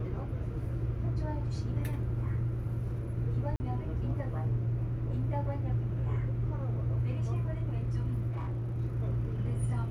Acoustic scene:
subway